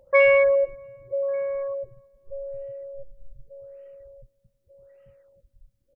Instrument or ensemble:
strumstick